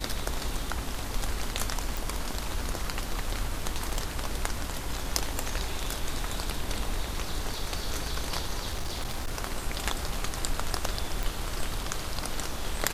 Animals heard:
Black-capped Chickadee, Ovenbird